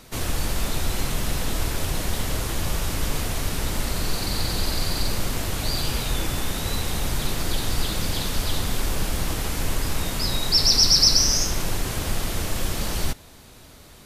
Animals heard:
Black-throated Blue Warbler, Eastern Wood pewee, Ovenbird, Pine Warbler